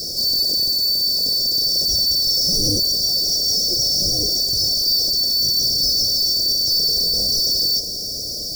Greylag Geese honking, airplane overheading, and some noise of wind on reed and grasses. Sennheiser MKH60 + MKH30 into Shure FP24 and Edirol R09 recorder